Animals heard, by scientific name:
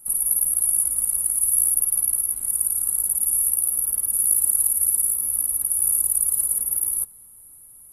Tettigonia viridissima